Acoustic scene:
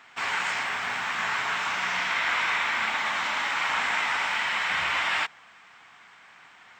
street